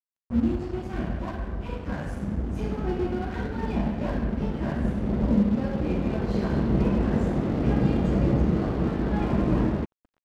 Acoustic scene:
subway station